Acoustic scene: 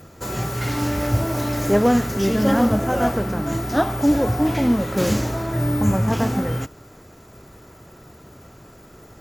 cafe